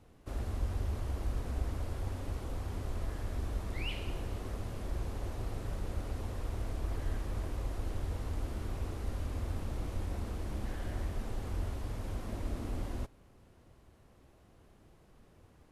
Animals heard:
Great Crested Flycatcher